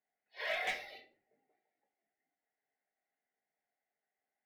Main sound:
sniff